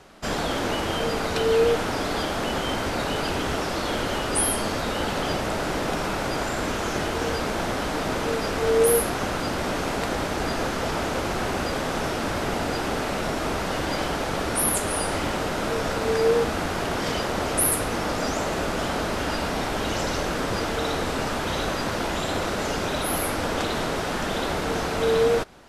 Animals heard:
White-eared Ground-Sparrow, White-tipped Dove